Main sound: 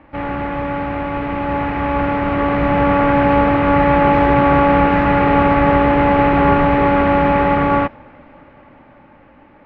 fan